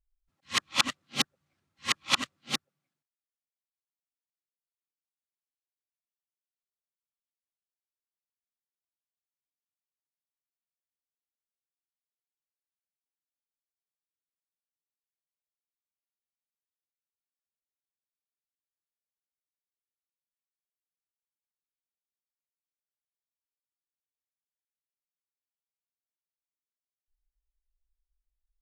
Reverse Smacking
Smacking a desk manipulated in reverse. Recorded with a MacBook Pro.
Smacking, Reverse, MacBook